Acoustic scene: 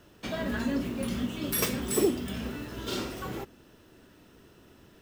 restaurant